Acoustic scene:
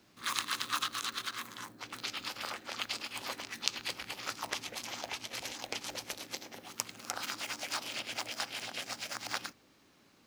restroom